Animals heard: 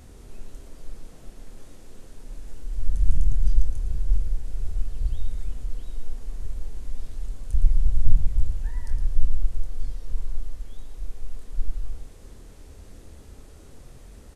Chinese Hwamei, Hawaii Amakihi